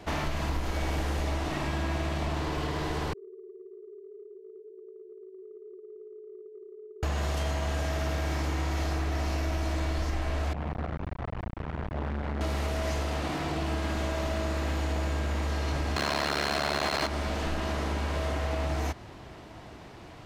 A digging machine in front of an appartment plowing the ground. Recorded using Røde NT1 with wind jammer.